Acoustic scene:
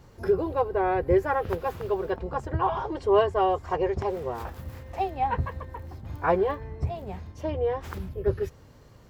car